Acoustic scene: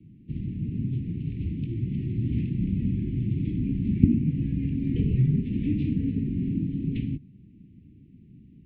cafe